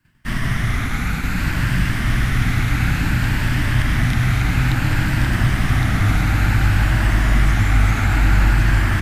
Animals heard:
Blackburnian Warbler